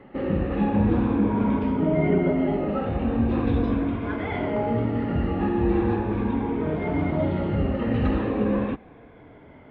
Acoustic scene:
crowded indoor